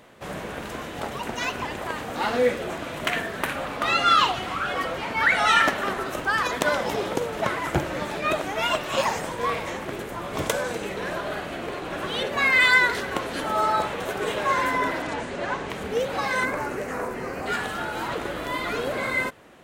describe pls
20061222.christmas.ambiance.04
street ambiance during Christmas in Seville, Spain. Voices of people passing, happy kids play around
street, christmas, ambiance, winter, spain, binaural, city, field-recording, children